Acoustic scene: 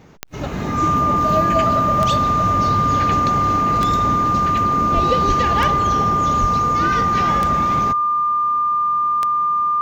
park